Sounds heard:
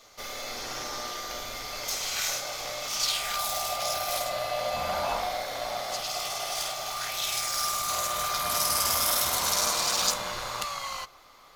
engine